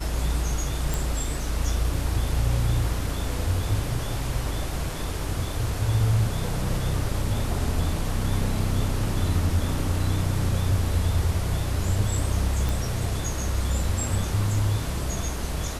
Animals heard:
Chestnut-capped Brushfinch